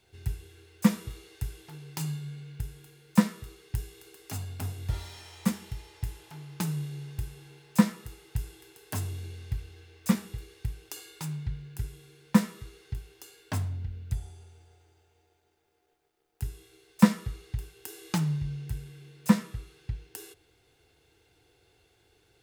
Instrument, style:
drum kit, soul